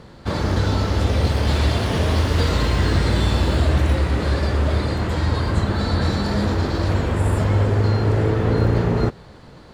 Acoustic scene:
street